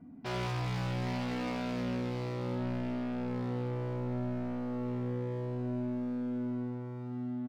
B2 Power Chord Open
Distortion, Electric-Guitar